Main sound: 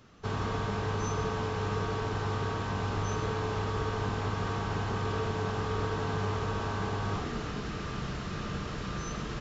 pump